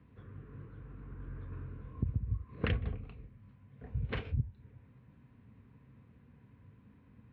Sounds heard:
window open close